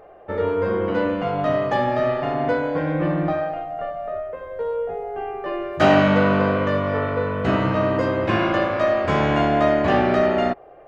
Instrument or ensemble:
solo piano